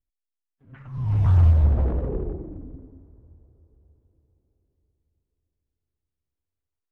My first try for sound of space jet or something like that...
Used sounds:
- jet
- closing door
- helicopter
- fan